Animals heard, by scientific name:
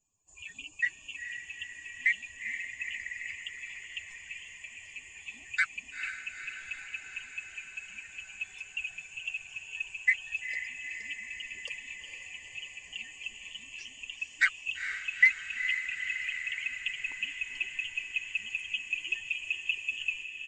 Boana bischoffi, Leptodactylus latrans